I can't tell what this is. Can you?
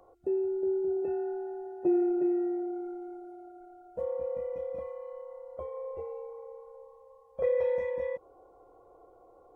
I found that if you turn thado singing bowls upside down and strike them in the center, they sound rather like the sound a gamelan makes. So I turned a whole bunch upside down and played around for a while.